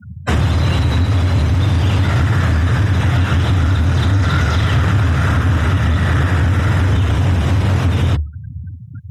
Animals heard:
American Crow, Ovenbird, Red-eyed Vireo, Winter Wren